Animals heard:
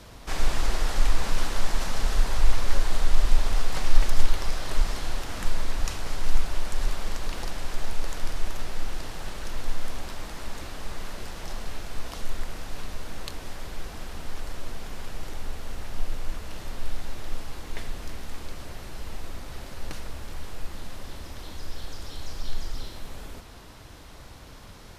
Ovenbird